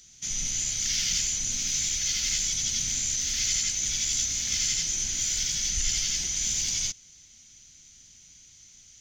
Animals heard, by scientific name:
Pterophylla camellifolia